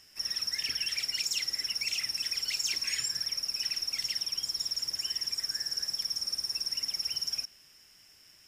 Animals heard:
White-browed Sparrow-Weaver